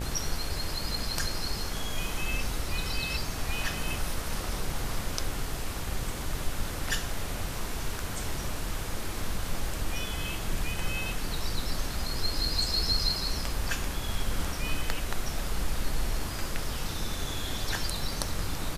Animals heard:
Blue Jay, Magnolia Warbler, Red Squirrel, Red-breasted Nuthatch, Winter Wren, Yellow-rumped Warbler